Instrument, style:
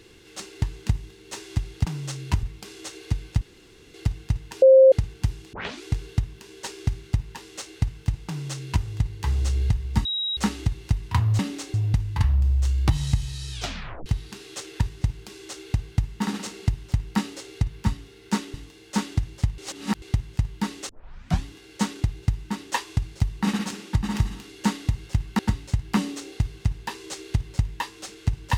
drum kit, latin